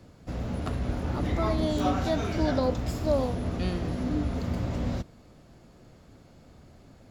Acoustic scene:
restaurant